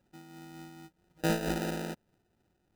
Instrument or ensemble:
electric guitar